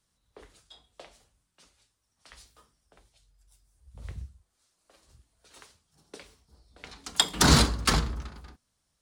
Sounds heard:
footsteps, window open close